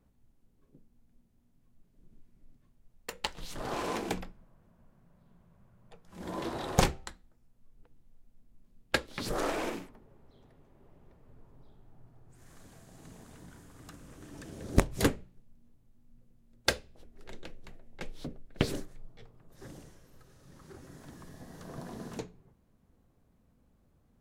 RG Window
Five various speeds and intensities of a sliding window opening and closing.
slide, close, open, window